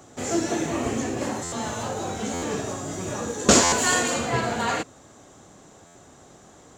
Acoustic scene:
cafe